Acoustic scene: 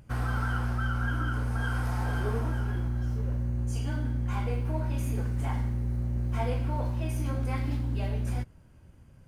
subway station